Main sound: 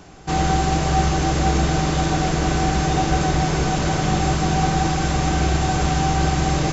fan